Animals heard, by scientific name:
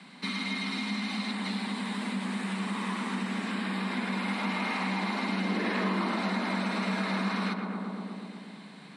Psaltoda harrisii